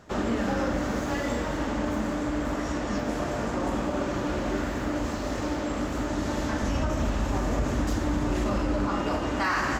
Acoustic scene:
subway station